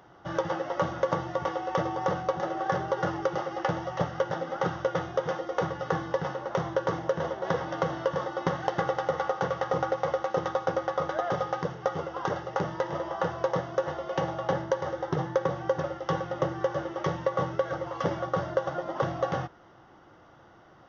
Drummers by huge mound of glowing embers as dancer selects a spot and falls headfirst onto the coals